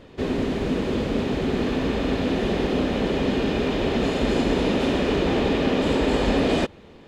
Trains pass by at night. At this late hour they do not stop here anymore but go on to their final destination. A car goes by. Recorded with a Pearl MSH 10 MS stereo mic via Sound Devices 302 field mixer to Sound Devices 702. Coded to L-R stereo at the mixer stage. 2dB EQ on highs and compression. Oh, Pearl Microphone Laboratory of Sweden have nothing to do with Pearl, the percussion instruments maker.